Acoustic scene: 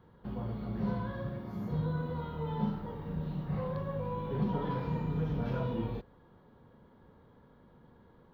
cafe